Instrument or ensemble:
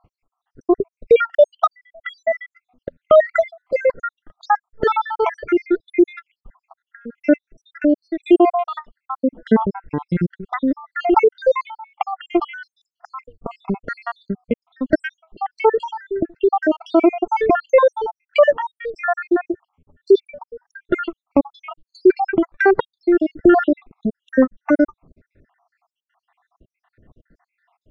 acoustic guitar